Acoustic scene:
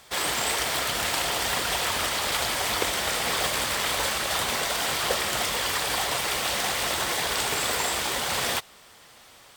park